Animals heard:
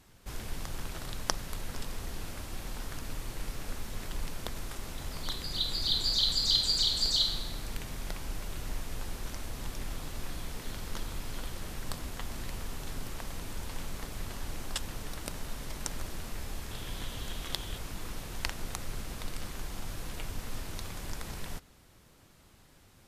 Ovenbird